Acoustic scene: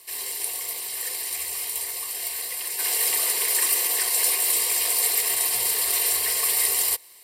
restroom